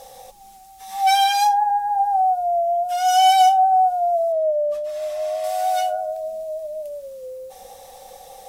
Jules' Musical Saw no voices
Here's the same Musical Saw but with some sound processing to edit out our voices.
saw, musical, edited, jules